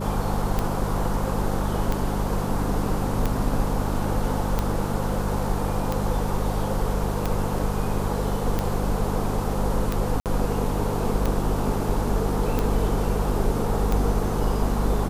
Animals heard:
Hermit Thrush